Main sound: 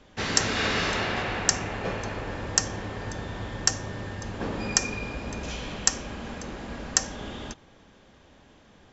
valve